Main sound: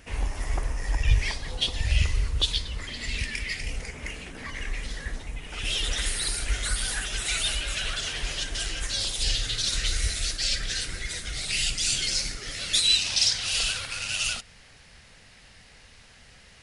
crying